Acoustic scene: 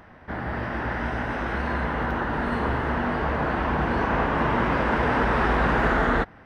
street